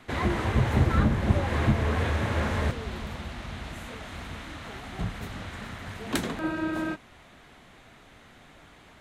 Paris Commuter Train, outside and inside 3
City of Paris, Commuter Train, from outside and inside (no. 3). A street musician plays last notes before the train departs.
Commuter-Train, doors-closing, metro, Paris